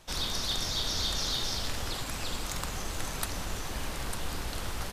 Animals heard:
Black-and-white Warbler, Ovenbird